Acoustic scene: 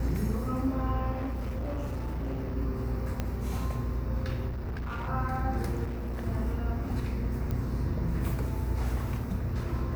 cafe